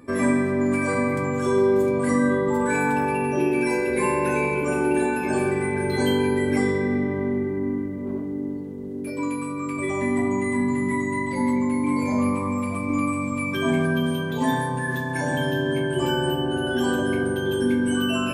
Musical Clock is building 1850 in Black Forest in Germany.
Original Recording more than 50 years ago, Composer is more than 70 years dead - Music is free from GEMA-Fees;
Recording: Tascam HD-P2 and BEYERDYNAMIC MCE82